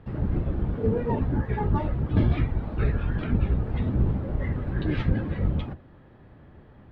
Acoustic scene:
residential area